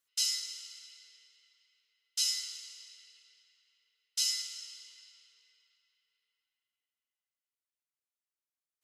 Metallic Chaos Open Hat (120bpm)
Ambient, Factory, Hat, Hi, Hi-Hat, Industrial, loop, MachineDroid, Metal, Metallic, Noise, Open, Robot, Terminator